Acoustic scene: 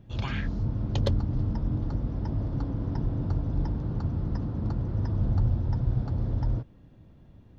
car